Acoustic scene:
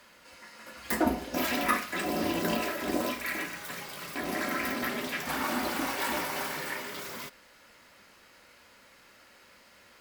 restroom